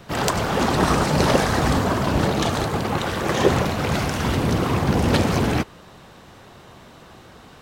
Splashing Icebergs at Danco island in the Antarctica Peninsula
Recording of an Iceperg splashing in the water at Danco Island in Antarctica Peninsula, using a Shotgun Microphone (Schoeps)
Iceberg, Recording, field, splashing